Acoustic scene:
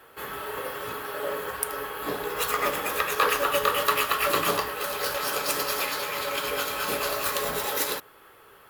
restroom